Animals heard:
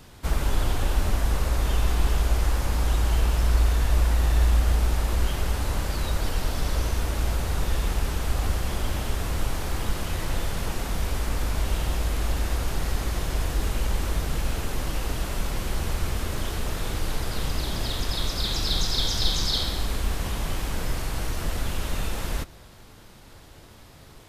Black-throated Blue Warbler, Blue Jay, Ovenbird, Red-eyed Vireo